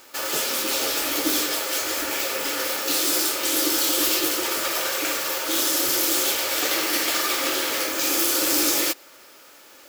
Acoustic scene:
restroom